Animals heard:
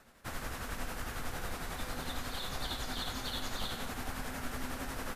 Ovenbird